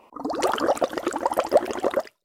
raw bubblingdrink6
Blowing bubbles into a plastic cup of water with a straw. Recorded using a Sony IC Recorder, processed in FL Studio's Edison to remove noise.